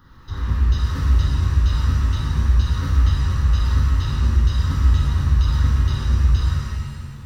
Dark Techno Sound Design 05
Dark Techno Sound Design
Dark, Design